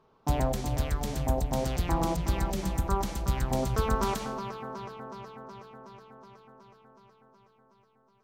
Piece of a composition I did with software.